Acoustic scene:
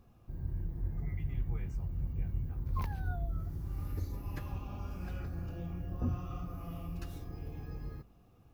car